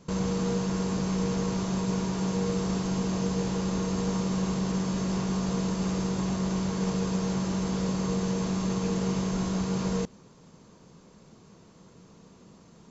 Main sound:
pump